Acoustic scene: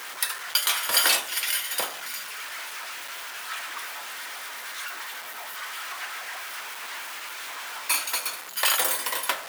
kitchen